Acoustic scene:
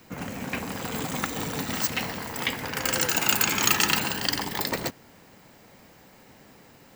park